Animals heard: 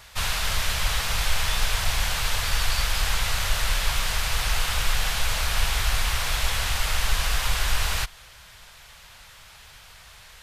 Black-throated Green Warbler, Yellow-bellied Flycatcher